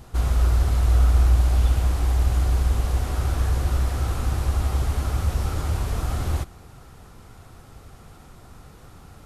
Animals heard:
American Crow